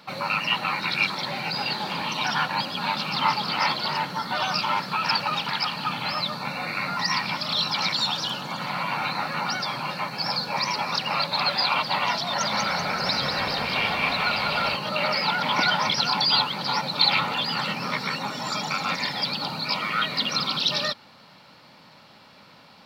20060426.lobo.dusk.flamingoes
noises at a distance from a colony of flamingoes in the marshes, at dusk. Sennheiser ME62 into iRiver H120 / ambiente en una colonia de flamencos, al anochecer
birds, field-recording, flamingoes-colony, insects, marshes, nature, pond, spring